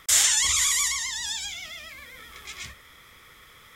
Recording of the hinge of a door in the hallway that can do with some oil.
hinge, creaking, creak